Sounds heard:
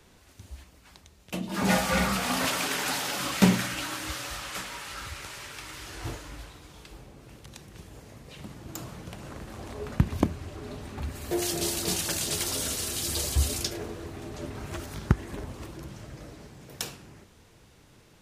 light switch, running water, toilet flushing